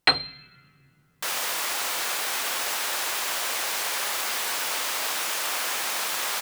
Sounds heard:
piano, keyboard (musical), musical instrument, music